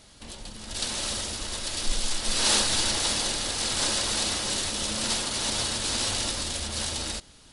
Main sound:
thunder